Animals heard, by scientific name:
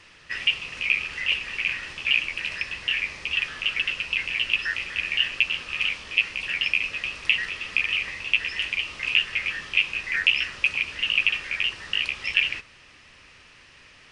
Boana bischoffi, Sphaenorhynchus surdus